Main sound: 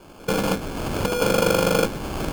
slide rail